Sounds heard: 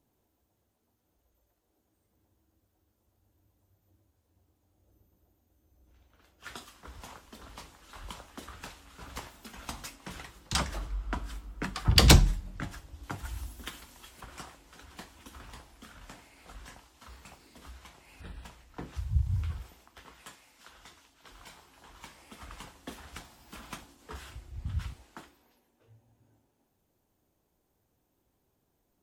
door open close, footsteps